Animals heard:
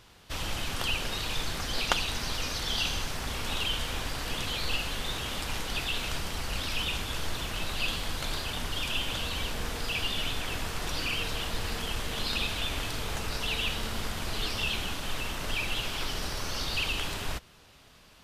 Black-throated Blue Warbler, Red-eyed Vireo